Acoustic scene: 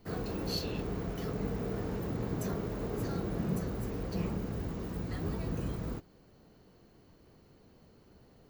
subway